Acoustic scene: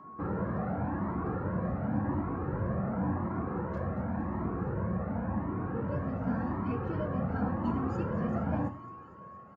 car